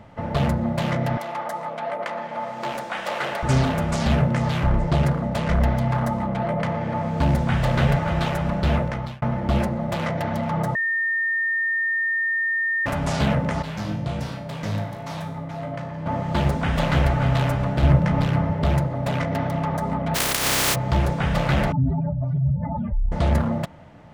action game music by kk
sinister, suspense, dramatic, terrifying, thrill, background-sound, anxious